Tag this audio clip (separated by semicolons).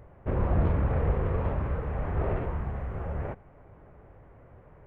field; recording